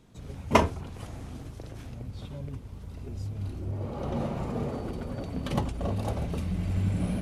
combi taxi from Cape Town central taxi rank to Observatory (part2: Woodstock to Obs, less going on)
cape-town, field-recording, south-africa, street, taxi, urban